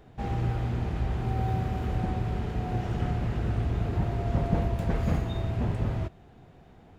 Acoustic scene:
subway